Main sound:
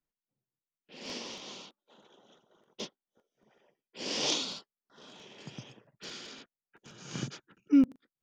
sigh